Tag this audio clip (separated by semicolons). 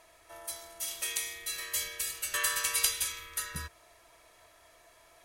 brush; hits; objects; random; scrapes; taps; thumps; variable